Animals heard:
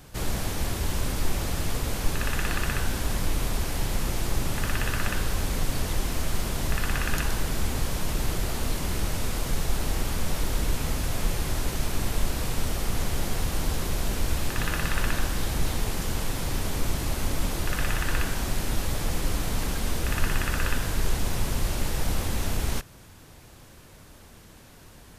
Downy Woodpecker